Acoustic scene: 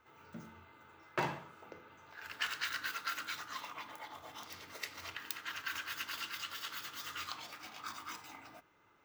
restroom